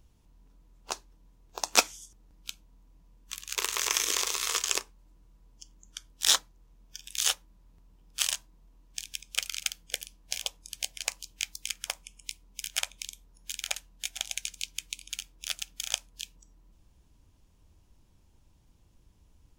A velcro wallet ripping and rubbing on itself
click, effect, foley, fx, interaction, object, rip, sfx, sound, sound-effect, soundeffect, velcro